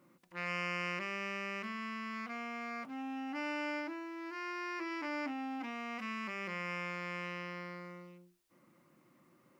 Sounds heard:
wind instrument and woodwind instrument, musical instrument, music